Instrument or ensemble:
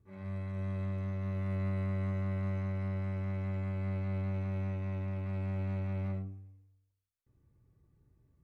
cello